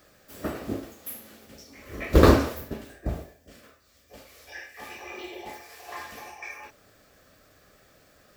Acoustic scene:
restroom